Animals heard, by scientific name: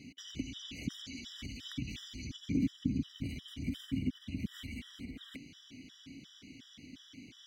Neotibicen tibicen